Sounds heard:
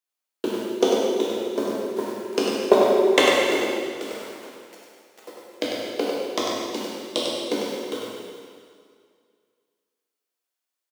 run